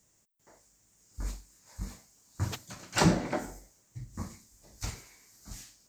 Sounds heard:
door open close, footsteps